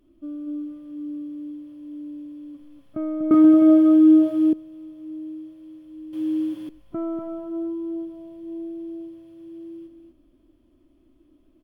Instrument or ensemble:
electric guitar